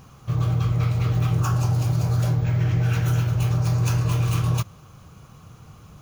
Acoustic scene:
restroom